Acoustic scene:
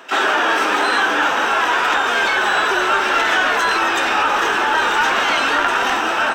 subway station